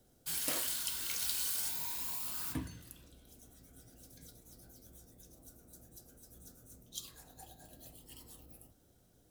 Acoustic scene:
restroom